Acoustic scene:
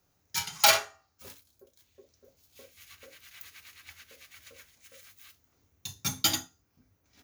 kitchen